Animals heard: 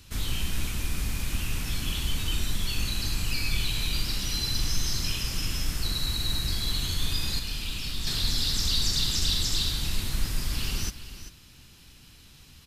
Black-throated Blue Warbler, Ovenbird, Red-eyed Vireo, Tufted Titmouse, Winter Wren